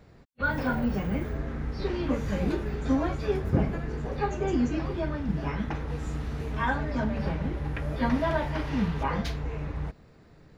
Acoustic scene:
bus